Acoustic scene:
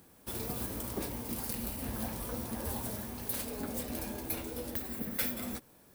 cafe